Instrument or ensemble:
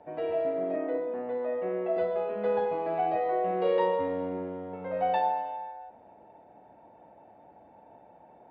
solo piano